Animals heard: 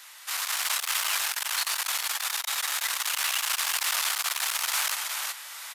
Eastern Wood pewee, Red-eyed Vireo